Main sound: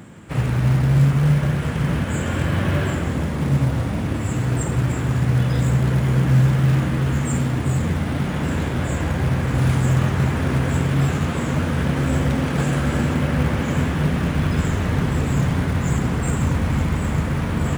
bus